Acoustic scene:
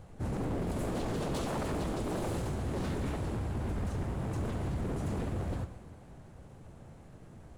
bus